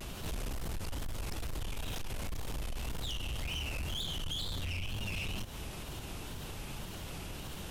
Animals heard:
Ovenbird, Red-eyed Vireo, Scarlet Tanager